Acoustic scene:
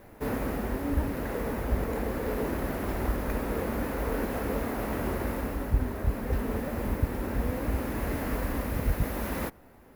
park